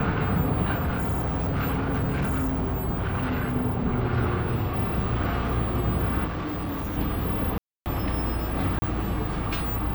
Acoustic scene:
bus